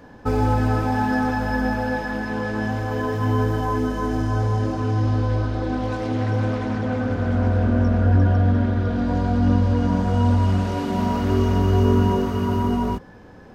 relaxation music #15
Relaxation Music for multiple purposes created by using a synthesizer and recorded with Magix studio.
Like it?
meditative, peacefull, relaxation, relaxing, soothing